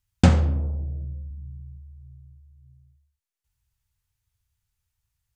YamahaStageCustomBirch6PlyTomLow14x14
Toms and kicks recorded in stereo from a variety of kits.
acoustic, drums, stereo